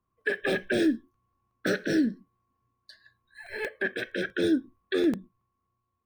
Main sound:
throat clearing